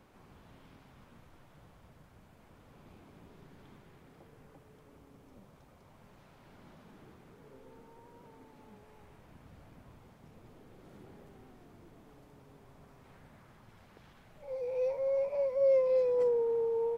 Grey Seal
Young gray seal on the beach of beautiful heligoland in the german north sea looking for his mom. Recorded with a Sennheiser MKE600 and a Rode Blimp with a Dead Wombat using a Tascam DR100 MK2